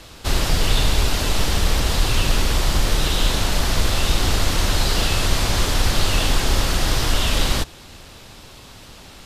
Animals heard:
Red-eyed Vireo